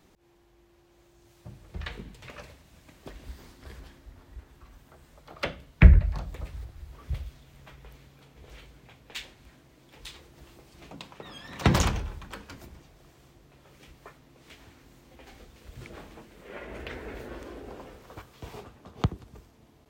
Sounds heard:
door open close, footsteps, window open close